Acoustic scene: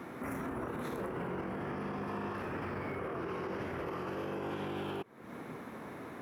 street